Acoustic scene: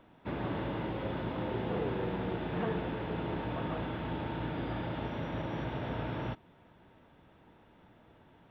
subway